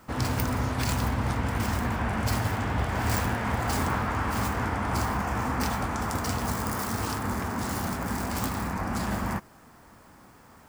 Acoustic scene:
park